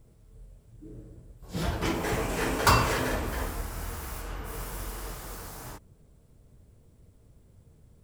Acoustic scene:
elevator